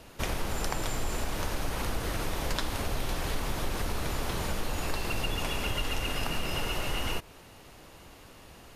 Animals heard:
Golden-crowned Kinglet, Northern Flicker